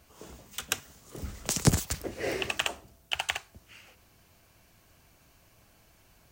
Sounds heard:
keyboard typing